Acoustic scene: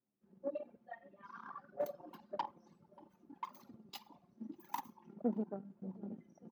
restaurant